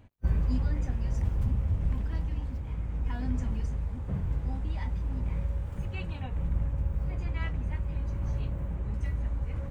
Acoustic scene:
bus